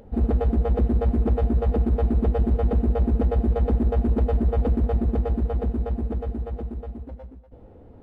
weird synth sound effect for intro or video game
fun, weird, new-age, synthesized, low, bass, intro, ambient, loop